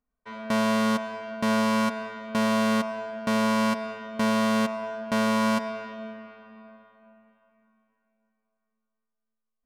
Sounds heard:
alarm